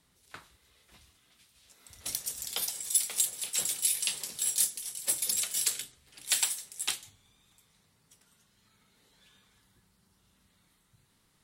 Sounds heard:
footsteps, keychain